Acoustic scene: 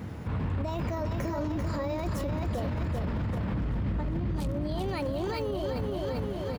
residential area